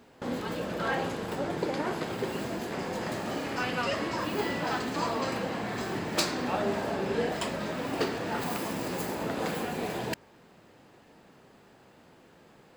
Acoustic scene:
crowded indoor